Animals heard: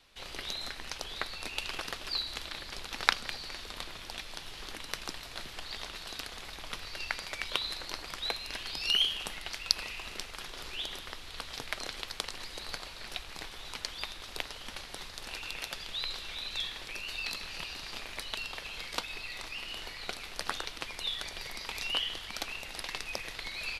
Apapane, Iiwi, Red-billed Leiothrix, Warbling White-eye